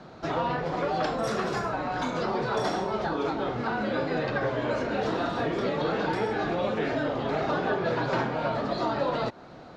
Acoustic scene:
restaurant